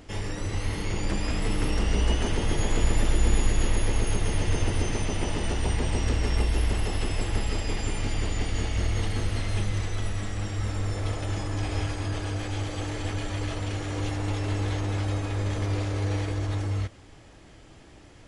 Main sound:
washing machine